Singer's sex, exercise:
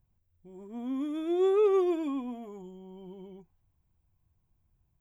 male, scales